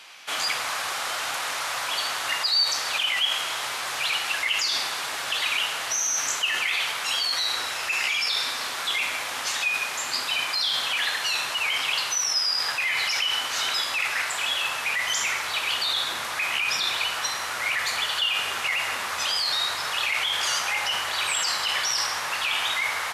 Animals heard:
Gray Catbird, Red-eyed Vireo